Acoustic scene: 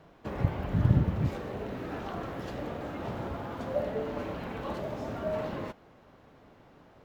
crowded indoor